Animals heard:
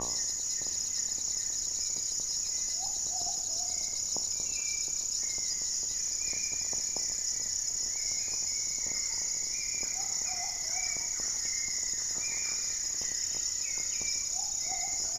Black-faced Antthrush, Buff-breasted Wren, Goeldi's Antbird, Gray-fronted Dove, Hauxwell's Thrush, Plumbeous Pigeon, Thrush-like Wren